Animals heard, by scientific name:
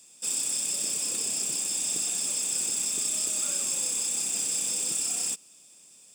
Mecopoda elongata